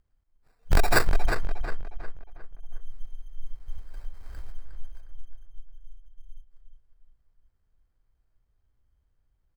Glass in Plastic Bag
A broken 'Coor's Light' pint glass in a plastic bag dropped onto a bed.
Simple.
bag, broken, dop, glass, plastic, smash